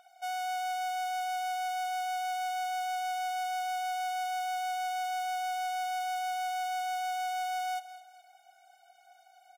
Transistor Organ Violin - F#5
Sample of an old combo organ set to its "Violin" setting.
Recorded with a DI-Box and a RME Babyface using Cubase.
Have fun!
combo-organ, vintage, raw, vibrato, electronic-organ, electric-organ, transistor-organ, analogue, string-emulation, strings, 70s, sample, analog